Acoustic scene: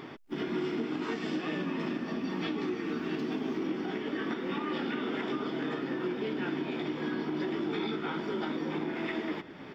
park